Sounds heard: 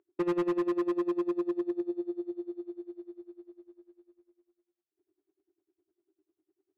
acoustic guitar, guitar, plucked string instrument, musical instrument, music